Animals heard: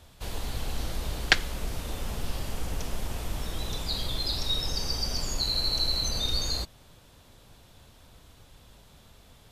Winter Wren